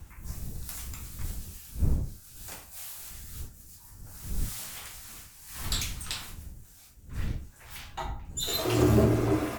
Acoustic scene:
restroom